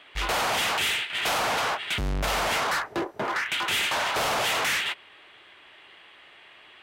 Drum Loop
124 BPM
Key of F Minor